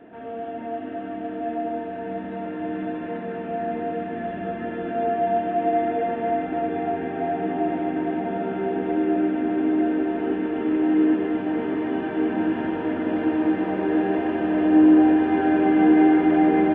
LAYERS 010 - Dreamdrone-46
LAYERS 010 - Dreamdrone is an extensive multisample package containing 108 samples. The numbers are equivalent to chromatic key assignment. The sound of Dreamdrone is already in the name: a long (over 90 seconds!) slowly evolving dreamy ambient drone pad with a lot of movement suitable for lovely background atmospheres that can be played as a PAD sound in your favourite sampler. Think Steve Roach or Vidna Obmana and you know what this multisample sounds like. It was created using NI Kontakt 4 within Cubase 5 and a lot of convolution (Voxengo's Pristine Space is my favourite) as well as some reverb from u-he: Uhbik-A. To maximise the sound excellent mastering plugins were used from Roger Nichols: Finis & D4.
ambient, artificial, dreamy, drone, evolving, multisample, pad, smooth, soundscape